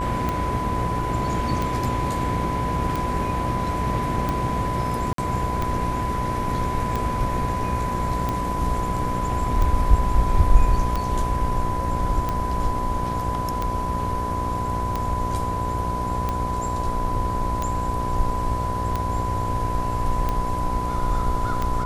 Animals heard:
American Crow, Black-capped Chickadee, Blue Jay